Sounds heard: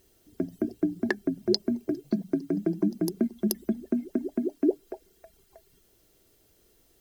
liquid